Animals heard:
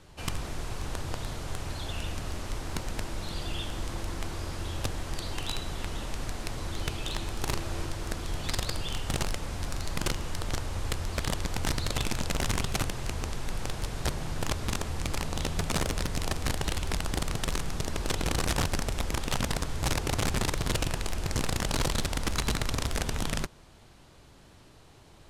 Red-eyed Vireo